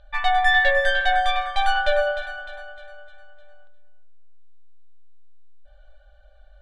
Synah loop 148 bpm, key of D
Made by me, in key of D. Please link to what you used it for in the comments. Thank you ^~^
Caustic-3, lead, synth